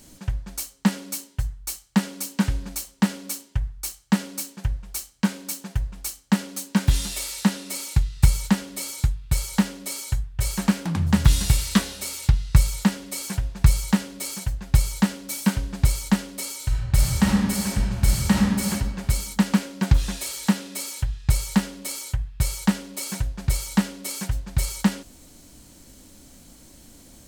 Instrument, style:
drum kit, jazz